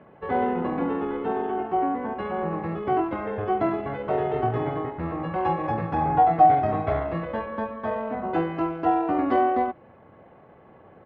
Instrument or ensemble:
solo piano